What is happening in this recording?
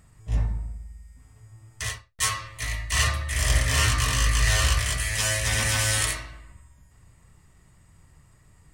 loud n torn - loud n torn-[1]
Electric shaver, metal bar, bass string and metal tank.
processing, metallic, motor, shaver, engine, metal, Repeating, electric, tank